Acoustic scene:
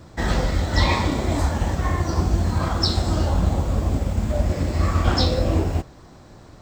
residential area